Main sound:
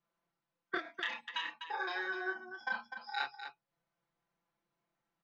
laughter